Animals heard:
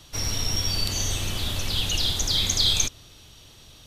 Black-throated Green Warbler, Ovenbird, Red-eyed Vireo, Rose-breasted Grosbeak